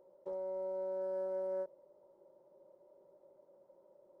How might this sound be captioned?
fagott classical wind